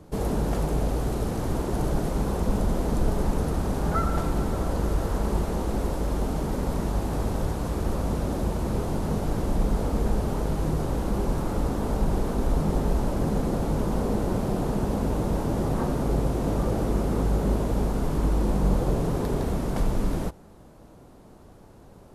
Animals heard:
Canada Goose